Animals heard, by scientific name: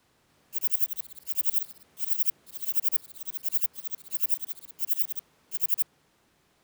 Platycleis grisea